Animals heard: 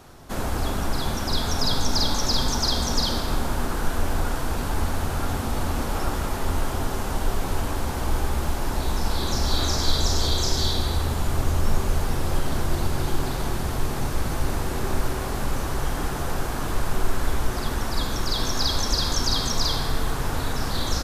Ovenbird